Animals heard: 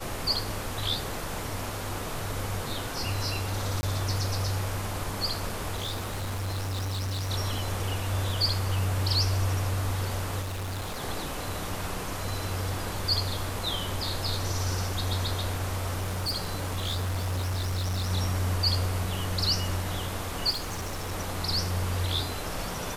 Dusky Flycatcher, Fox Sparrow, MacGillivray's Warbler, Mountain Chickadee, Western Tanager